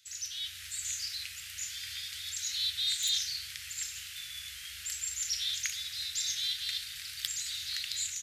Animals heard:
Black-capped Chickadee